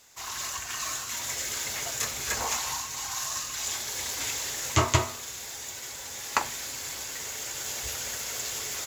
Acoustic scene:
kitchen